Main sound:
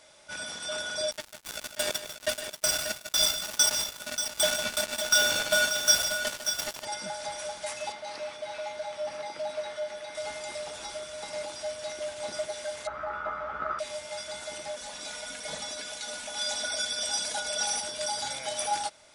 sheep or goat bleat